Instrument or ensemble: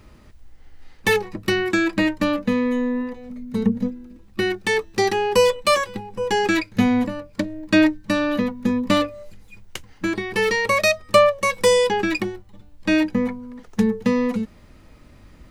acoustic guitar